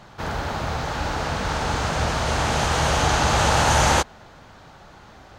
Zsd Long Wet Car Bys Schuylkill County FSP4824
I believe I recorded these with a Sound Devices 702 and a Neumann RSM 191 Stereo Shotgun. They are long car bys on a quiet road. Lots of distance to my left and right so you get some nice long singular car bys. Maybe one or two instances with a multi car pass. The roads were wet when this recording was done.